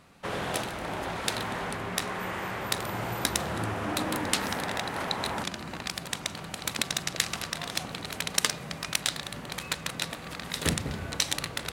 IDES-FRANCE-postcard-aleena et hayet
France, IDES, Paris